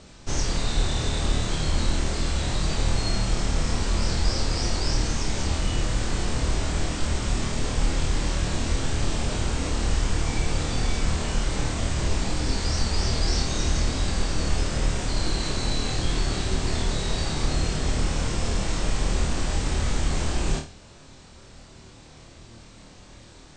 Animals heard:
Black-throated Green Warbler, Hermit Thrush, Northern Parula, Winter Wren